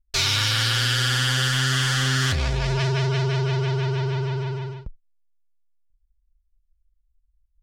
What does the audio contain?
Alien Alarm: 110 BPM C2 note, strange sounding alarm. Absynth 5 sampled into Ableton, compression using PSP Compressor2 and PSP Warmer. Random presets, and very little other effects used, mostly so this sample can be re-sampled. Crazy sounds.
110, acid, atmospheric, bounce, bpm, club, dance, dark, effect, electro, electronic, glitch, glitch-hop, hardcore, house, noise, pad, porn-core, processed, rave, resonance, sci-fi, sound, synth, synthesizer, techno, trance